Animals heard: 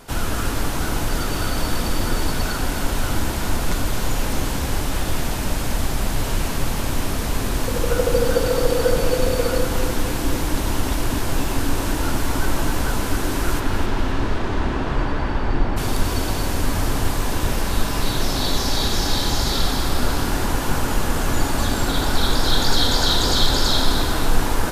American Crow, Blackburnian Warbler, Dark-eyed Junco, Ovenbird, Pileated Woodpecker